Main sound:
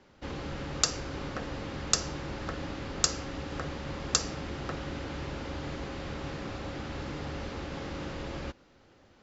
valve